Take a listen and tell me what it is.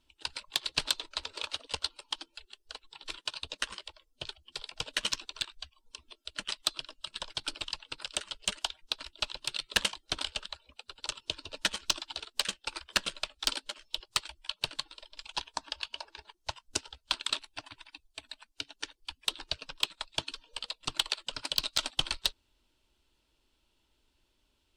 keyboard/Teclado typing/teclear 01 foley
Foley form a old keyboard with a NW-700